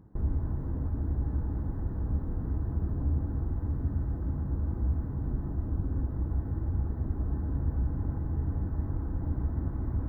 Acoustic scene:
car